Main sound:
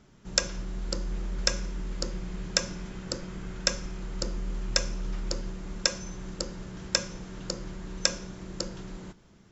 valve